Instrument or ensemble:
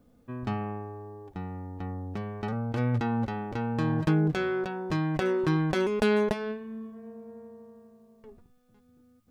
acoustic guitar